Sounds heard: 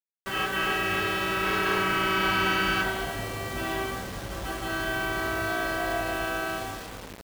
alarm, truck, motor vehicle (road), vehicle